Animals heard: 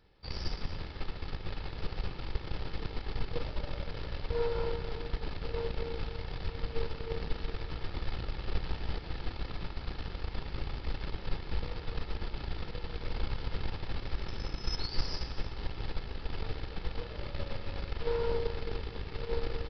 Black-throated Green Warbler, Mourning Dove